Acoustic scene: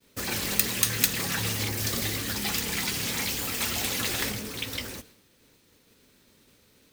kitchen